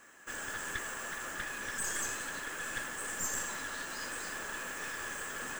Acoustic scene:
park